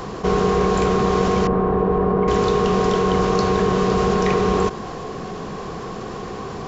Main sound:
pump